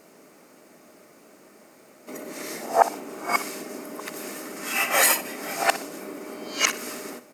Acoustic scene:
kitchen